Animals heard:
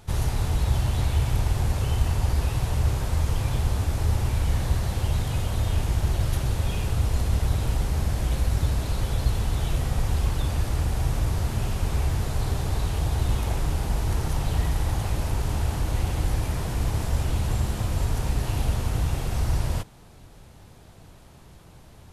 Red-eyed Vireo, Veery